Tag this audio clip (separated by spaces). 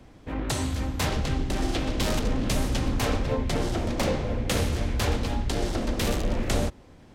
movie dramatic suspense increasing cinematic symphony string drama strings orchestral film